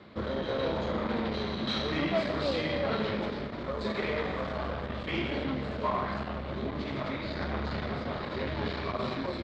Valencia Manises airport departure 1- waiting room flight calls
In the waiting room at Valencia Airport Manises, chatter from the crowd (Spanish, Portuguese and other languages), several announcements for the flight departure of Ryanair to Porto
Then there is the descent through the corridors and stairs down to the flight runways
Recorded with binaural head-worn microphones soundman okm.